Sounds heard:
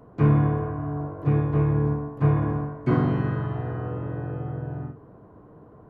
piano, keyboard (musical), musical instrument, music